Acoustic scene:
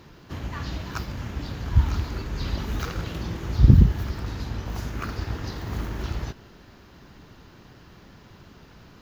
park